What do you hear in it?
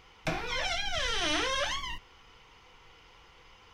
Squeak one
Recording of my squeaky bathroom door hinge
hinge, door, squeak